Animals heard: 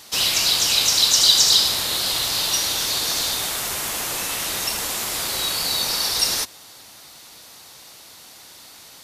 Black-throated Blue Warbler, Black-throated Green Warbler, Eastern Chipmunk, Ovenbird, Red-eyed Vireo